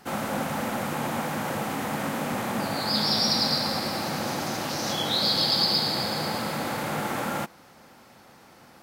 Birds and ambiance
Forest near a town. The bird sounds from the forst combine with the ambiance of the town.